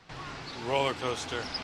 newjersey OC rollerloop monoplane
Airplane, boardwalk and street ambiance from next to roller coaster recorded with DS-40 and edited in Wavosaur.
ocean-city, new-jersey, monophonic, vacation, loop